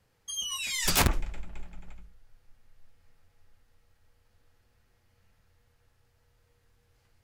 creaky wooden door and handle no clock-middle
Recordings of the epic creaking sounds from my office door. Great effects here for classic horror or just foley for an old house.
This is a old-fashioned six-panel wooden door with a metal handle (not a knob). I installed it in about 2008 or so, and have never oiled the hinge, so it's got a pretty wicked creak now in 2013.
For this recording, I eliminated the clock sound and reduced the mic gain a little, but the door thumps still clip.